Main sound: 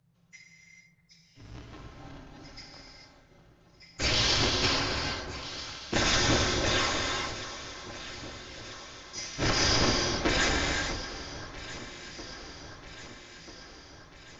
cough